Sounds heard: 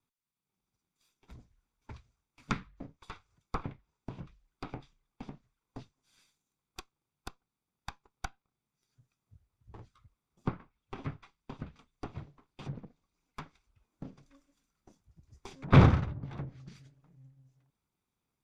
footsteps, light switch, window open close